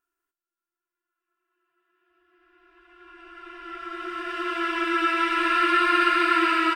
Strange Pleading Chant
This sound is simply me trying to make a silly melody into something darker. It is chanting that has been paul-stretched and reversed for effect, and it has some reverb and echo put on for further transformation. Use and use well, friends.